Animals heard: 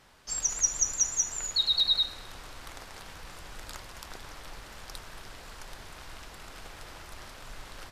Winter Wren